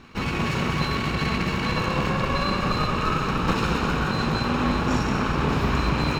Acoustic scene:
subway station